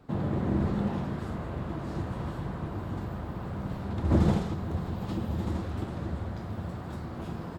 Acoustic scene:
bus